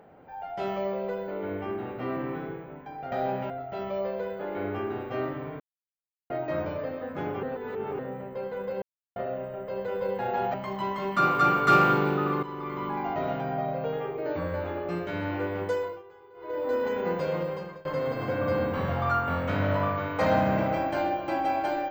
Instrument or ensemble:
solo piano